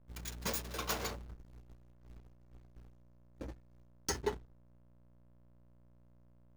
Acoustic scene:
kitchen